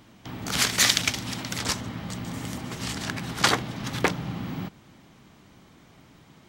sorting through mail
crinkle, mail, shuffling-papers